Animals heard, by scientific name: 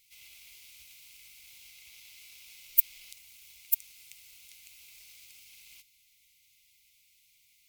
Poecilimon ornatus